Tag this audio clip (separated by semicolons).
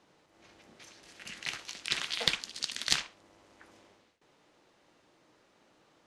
bones; breaking; cauliflower; foley; horror; pulse; vegetable